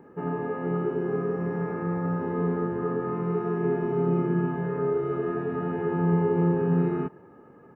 Music ambience, slow, piano, playing, reversed, dramatic
Reversed and stretched recording of me playing on a piano.